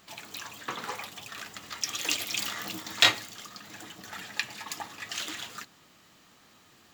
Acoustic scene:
kitchen